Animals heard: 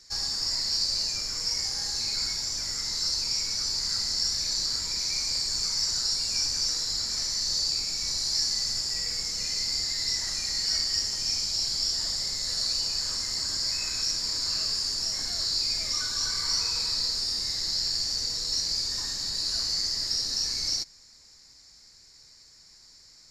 Black-faced Antthrush, Dusky-throated Antshrike, Hauxwell's Thrush, Mealy Parrot, Thrush-like Wren, unidentified bird